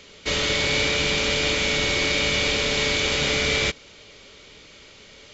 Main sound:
pump